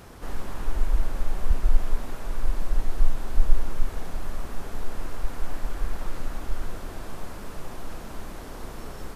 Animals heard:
Black-throated Green Warbler